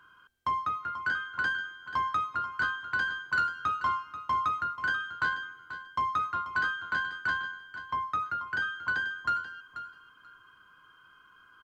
Piano Jazz Fill
jazz, music, piano